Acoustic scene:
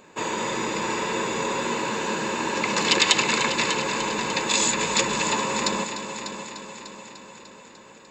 car